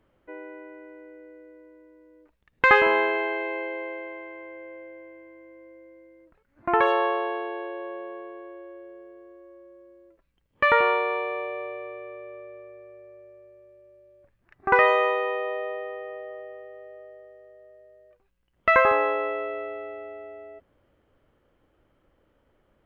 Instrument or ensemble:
electric guitar